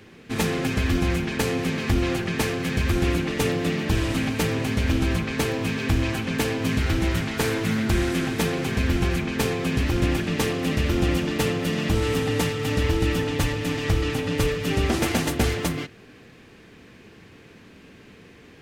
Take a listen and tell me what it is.
A music loop to be used in storydriven and reflective games with puzzle and philosophical elements.